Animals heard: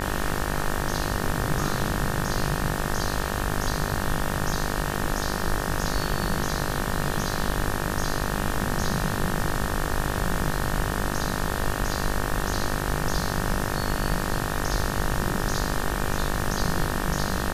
Black-throated Green Warbler, Least Flycatcher